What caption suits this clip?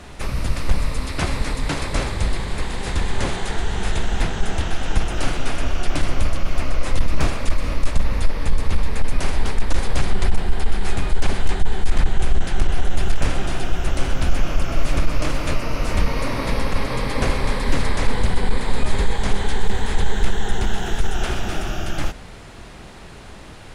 caveman stomp
this was put together with sounds from ambienza and blupon73 for a soundshoots theme "Cave"
ambienza, blupon73, cave, dark, remix